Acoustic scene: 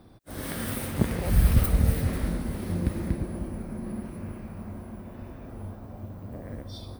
elevator